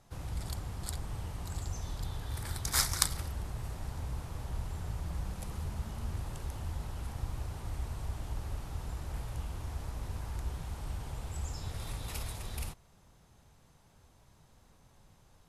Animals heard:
Black-capped Chickadee